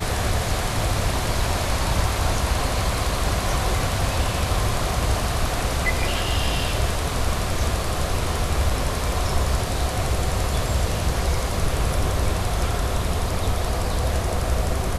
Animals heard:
Red-winged Blackbird